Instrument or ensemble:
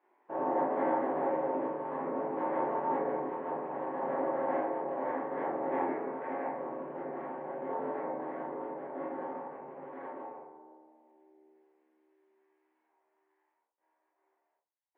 timpani